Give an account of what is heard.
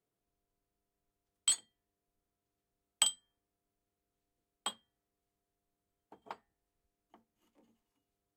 Recoreded with Zoom H6 XY Mic. Edited in Pro Tools.
Shot glass hits objects on a shelf.
dishes, hit